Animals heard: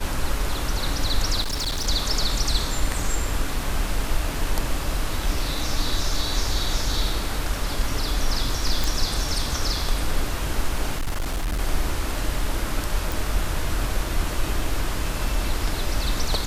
Blackburnian Warbler, Ovenbird